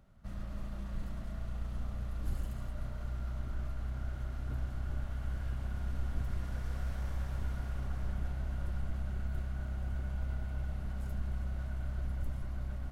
INSIDE AN AUTO RICKSHAW IN MUMBAI
this was recorded at Mumbai on the first day I bought my TASCAM DR 05. Its from the inside of a Mumbai auto rickshaw.
AUTORICKSHAW, MUMBAI, MUMBAITRAFFIC, TRAFFIC